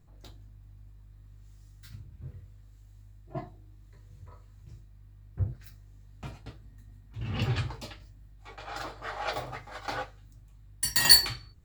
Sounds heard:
cutlery dishes, wardrobe drawer open close